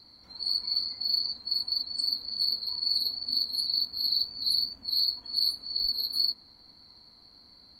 Crickets At Night - Clean sound
Crickets recorded at night, in my garden, in summer.
Recorded with a Tascam DR-05. The sound was post-processed with Audacity to remove the background noise (it was a stormy weather).
If you want the raw sound without post-process, find "Crickets At Night - Raw sound".
I recorded this sound intended to use it in the video game I'm currently developing : The Elven Decline.